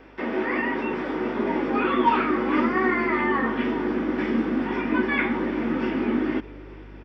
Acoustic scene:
park